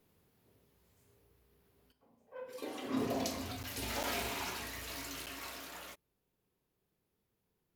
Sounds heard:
toilet flushing